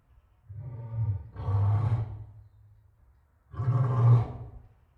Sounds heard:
growling, animal